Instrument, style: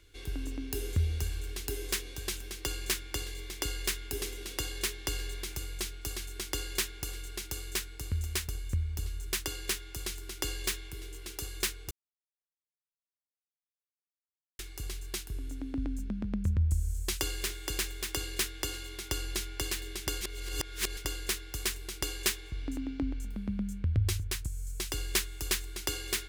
drum kit, afrocuban